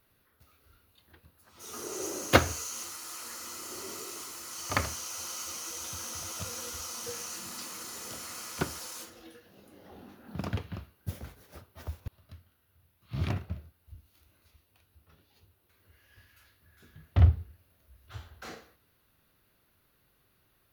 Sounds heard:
running water, wardrobe drawer open close